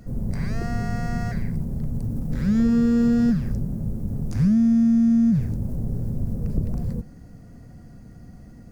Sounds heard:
telephone, alarm